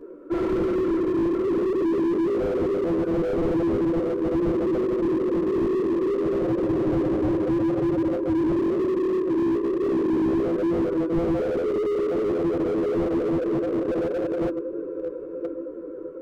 Ethereal Toll
A track created for a creepy dungeon.
[Please note that I have no previous musical experience and have created these for a project for university]
music, soundtrack, videogame